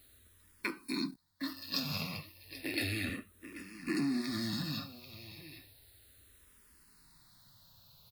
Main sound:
throat clearing